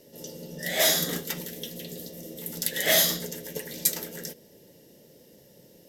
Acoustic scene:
restroom